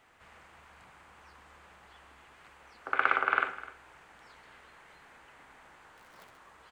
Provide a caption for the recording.
A stereo field-recording of two Woodpeckers drumming separate trees in a Scots Pine (Pinus sylvestris) stand. Recorded during a powdery snow shower. Rode NT-4 > FEL battery pre-amp > Zoom H2 line in.